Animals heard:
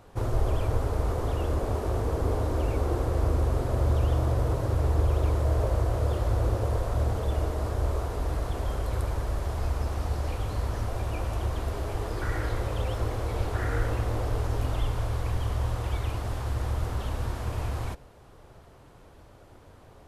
Red-bellied Woodpecker, Red-eyed Vireo